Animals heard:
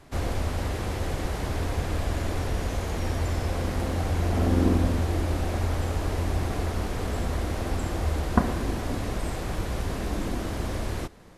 Brown Creeper